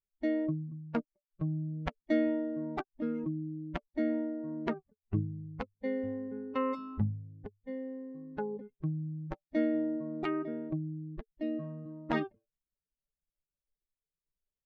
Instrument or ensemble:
acoustic guitar